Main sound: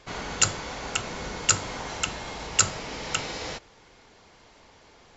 valve